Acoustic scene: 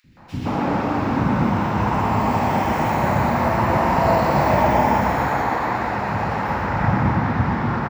street